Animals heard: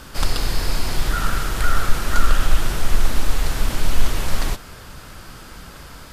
American Crow, Pine Warbler